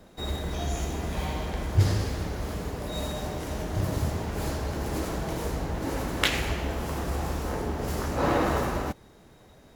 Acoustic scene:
subway station